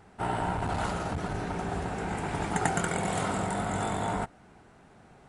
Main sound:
horn honk